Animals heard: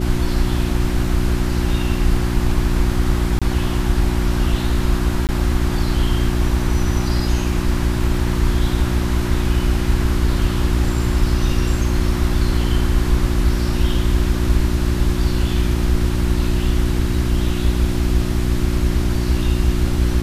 Black-throated Green Warbler, Brown Creeper, Golden-crowned Kinglet, Red-eyed Vireo